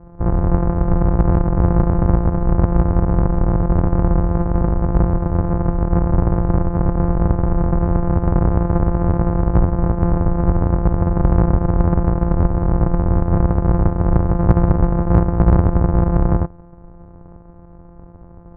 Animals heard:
Gray Catbird, Ovenbird